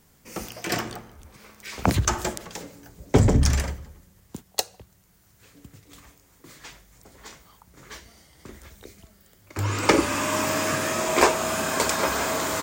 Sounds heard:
door open close, footsteps, light switch, vacuum cleaner